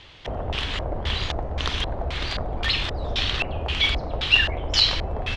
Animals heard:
Black-capped Chickadee, Gray Catbird, Red-eyed Vireo